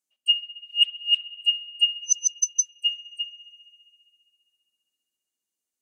It is a sound of rattling glass, which I repeated twice (effect), the second copy I reversed (effect: reverse direction). Then from what I got, I started to copy-paste. Then I selected a part to which I added an effect (shift), then I selected the whole, and apply the effect (vocodor) by adding a fade out.